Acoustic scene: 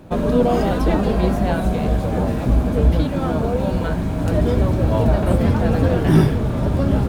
subway